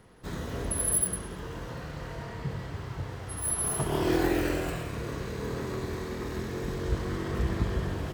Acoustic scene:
street